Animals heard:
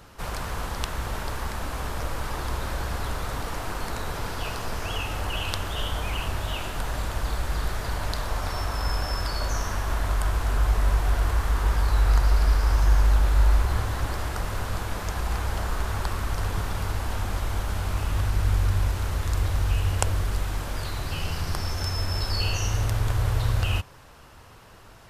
Black-throated Blue Warbler, Black-throated Green Warbler, Ovenbird, Scarlet Tanager